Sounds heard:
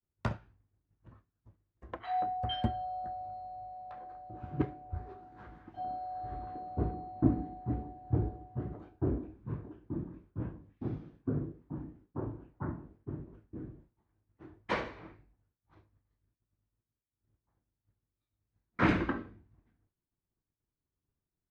bell ringing, door open close, footsteps, keyboard typing